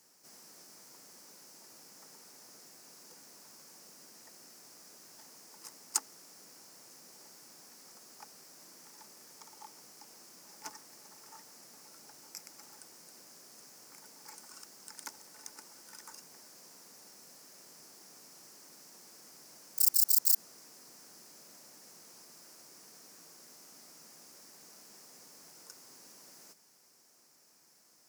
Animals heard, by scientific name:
Modestana ebneri